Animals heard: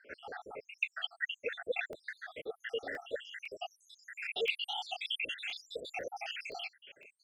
Common Bulbul